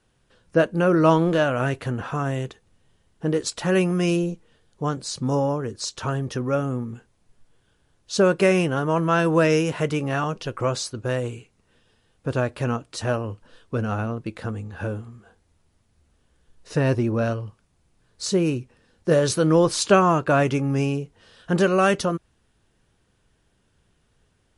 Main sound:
speech